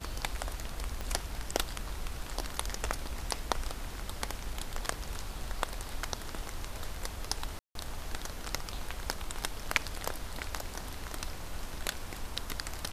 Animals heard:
Ovenbird